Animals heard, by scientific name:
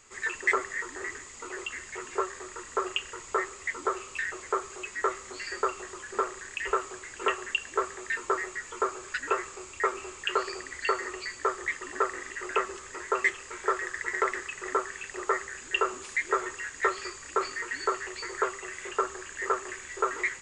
Boana faber, Dendropsophus minutus, Sphaenorhynchus surdus